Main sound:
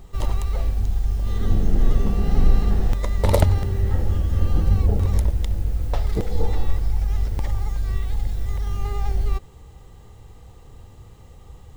mosquito